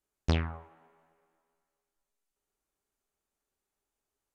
MOOG BASS SPACE ECHO E
moog minitaur bass roland space echo
space, roland, bass, minitaur, moog, echo